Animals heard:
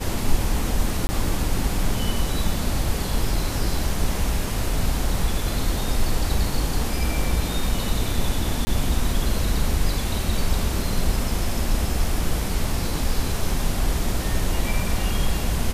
Black-throated Blue Warbler, Hermit Thrush, Winter Wren